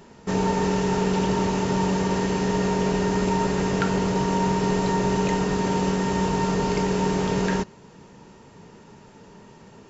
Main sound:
pump